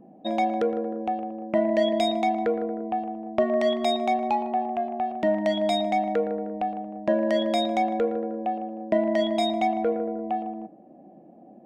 henri le duc
Peaceful and a bit stressful 4bar loop inspired by Lena Raine productions for Celeste. Only synths, no samples.
130bpm, electronic, loop, 4bar, synth, music